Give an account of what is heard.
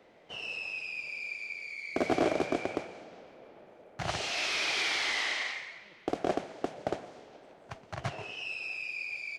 Part of a firework display. Can hear roman candles with screamer units, and the launch and burst of shells. You may wish to turn up the bass and wear headphones! Now geotagged at last - thanks for all the comments!